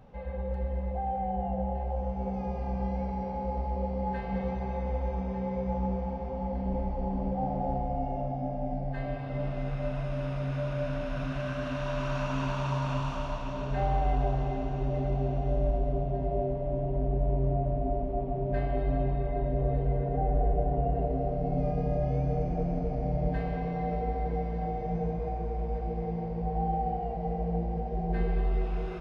Scary night
Mysterious night at Halloween. Clocks and scary noises
dark, film, halloween, movie, night, Scary